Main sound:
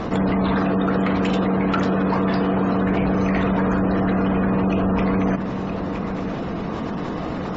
pump